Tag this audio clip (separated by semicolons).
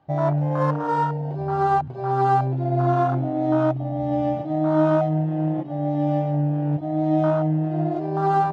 loops; loop; improvised; classical; iceland; 100bpm; gudmundsson; instrumental; music; larus; loopable